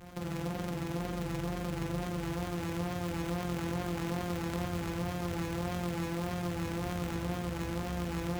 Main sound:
motorcycle